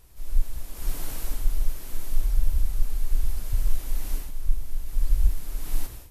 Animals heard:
American Pipit